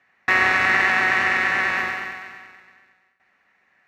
PPG 011 Dissonant Organ Chord C1
This sample is part of the "PPG
MULTISAMPLE 011 Dissonant Organ Chord" sample pack. It is a dissonant
chord with both low and high frequency pitches suitable for
experimental music. In the sample pack there are 16 samples evenly
spread across 5 octaves (C1 till C6). The note in the sample name (C, E
or G#) does not indicate the pitch of the sound but the key on my
keyboard. The sound was created on the PPG VSTi. After that normalising and fades where applied within Cubase SX.
chord, multisample, dissonant, ppg